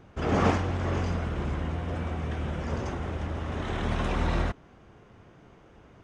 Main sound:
truck